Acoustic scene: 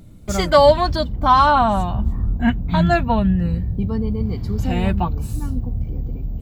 car